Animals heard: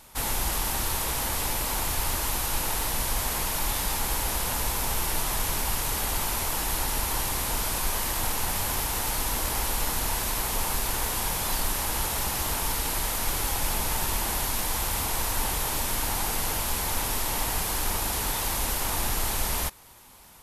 Hawaii Amakihi